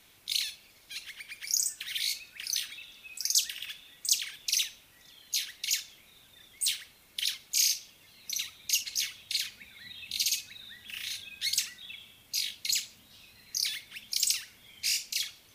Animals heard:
White-browed Robin-Chat, White-browed Sparrow-Weaver